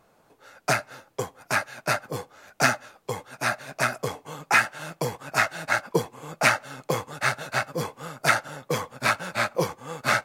A very human/tribal breathing beat. Good for loops or whatnot - all done with my vocals, no processing.
bass, beat, beatbox, beatboxing, breathing, chanting, drum, human, loop, looping, loops, SFX, snare, tribal, tribalchant